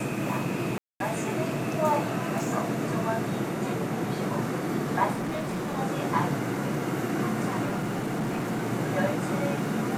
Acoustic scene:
subway